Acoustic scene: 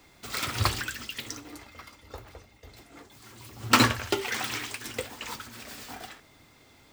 kitchen